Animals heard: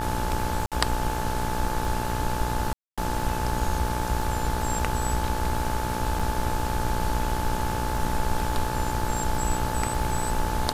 Golden-crowned Kinglet